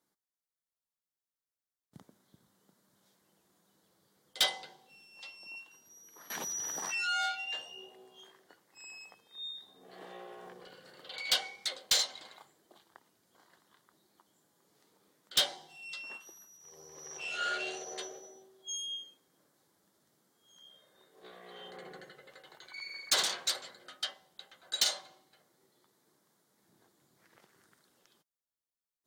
metal gate - rattle handle, swing, clang
A metal gate opening and closing. The handle rattles and the gate creaks as it swings open and then shut. It clangs shut and the handle is returned to its position.
Recorded at Wallington (National Trust property), near Rothbury, Northumberland, UK, on iPhone as video.
metal, rattle, open, swing, garden, close